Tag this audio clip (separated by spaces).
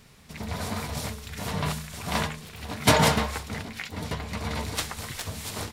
metal rocks rolling rumble